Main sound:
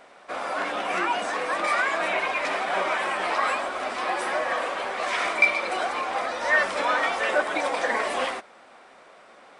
speech